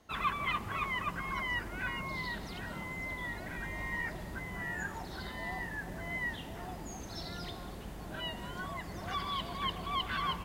Swedish Spring Morning (2)
Recorded in Kålltorp, Göteborg. Spring 2014